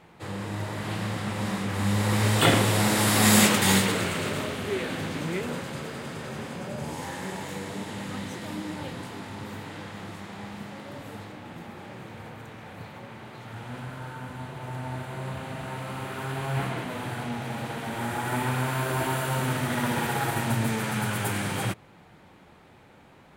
three socooters passing by.
city, sevilla